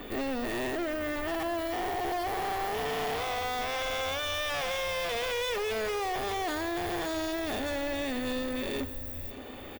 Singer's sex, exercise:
female, scales